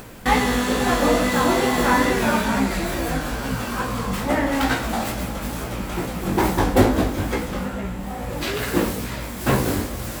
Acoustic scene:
cafe